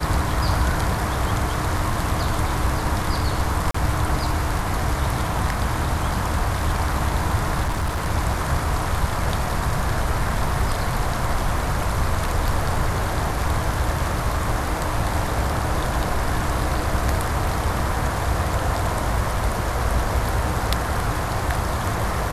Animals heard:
American Goldfinch